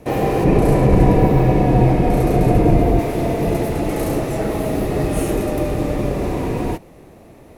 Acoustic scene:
subway station